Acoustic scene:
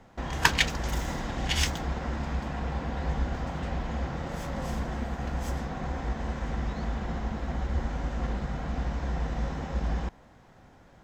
residential area